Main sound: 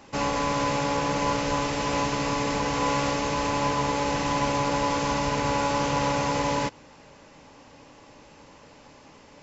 fan